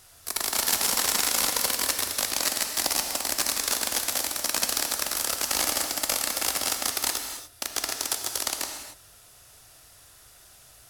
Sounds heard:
fireworks, explosion